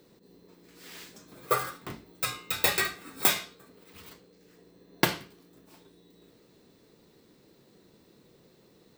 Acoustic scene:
kitchen